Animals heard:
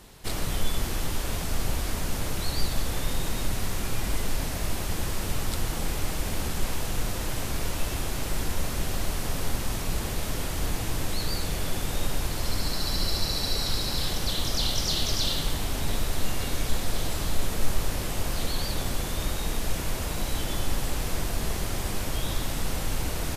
Eastern Wood pewee, Ovenbird, Pine Warbler, Red-eyed Vireo, Wood Thrush